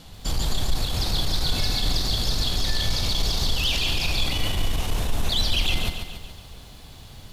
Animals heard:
Black-capped Chickadee, Hairy Woodpecker, Ovenbird, Red-eyed Vireo, Wood Thrush